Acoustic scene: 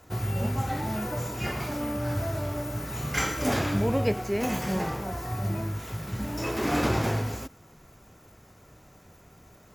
cafe